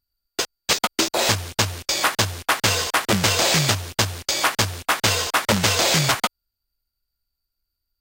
Random Drums 1
8bit, nanoloop, drumloops, glitch, videogame, chiptunes, gameboy, cheap